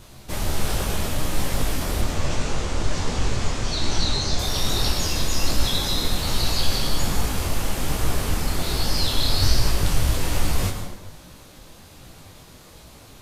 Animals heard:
Common Yellowthroat, Indigo Bunting